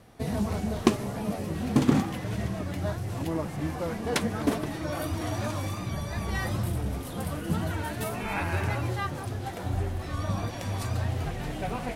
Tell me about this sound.
Tianguis (Market) Atmosphere in méxico city.
ambient, atmosphere, general-noise, market, salesman